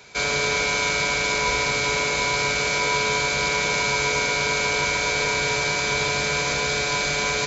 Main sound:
pump